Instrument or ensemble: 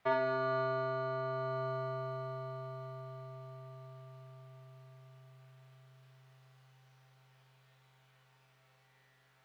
fm piano